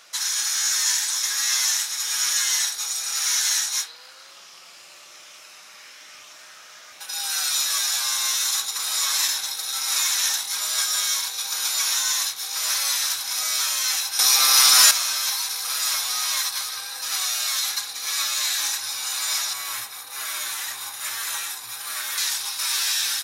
A mono field-recording of an angle grinder cutting steel weldmesh. Rode NTG-2 > FEL battery pre-amp > Zoom H2 line in.